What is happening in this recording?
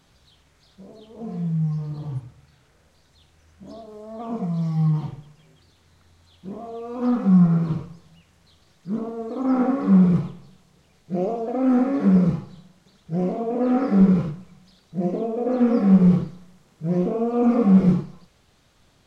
You hear a lion bellow.